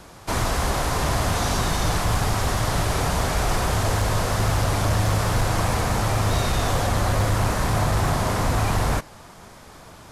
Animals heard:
Gray Catbird